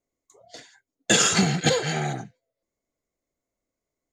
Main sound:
throat clearing